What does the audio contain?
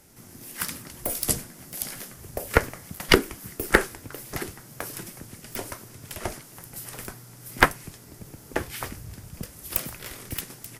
Wood Floor foot steps
Footsteps recorded indoors to recreate someone walking in a small cabin.
Created by :Allan Zepeda
Equipment:Olympus WS-600
step, stepping, woodfloor, footsteps, floors, walking, running